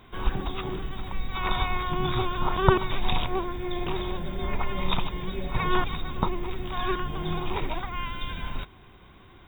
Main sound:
mosquito